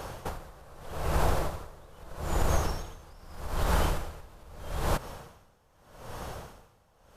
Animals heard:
Brown Creeper, Red-eyed Vireo